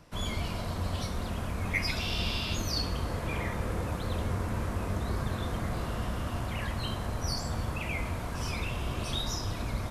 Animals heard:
Gray Catbird, Red-winged Blackbird